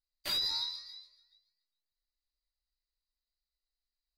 Rikochet V1 Light 3
Rifle, videgame, Light, SciFi, Heavy, Fire, Gunshot, Pulse, Machine, Pew, Blaster, Rikochet, Loud, Shot, Bang, Shoot, Gun, Laser